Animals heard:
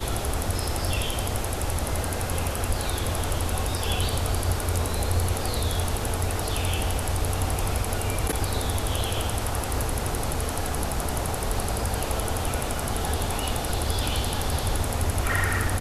Red-bellied Woodpecker, Red-eyed Vireo, Red-winged Blackbird